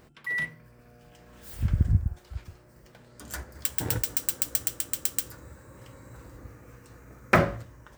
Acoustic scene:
kitchen